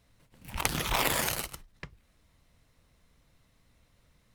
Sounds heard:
tearing